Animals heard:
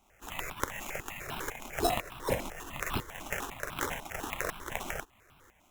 Red-billed Leiothrix, Warbling White-eye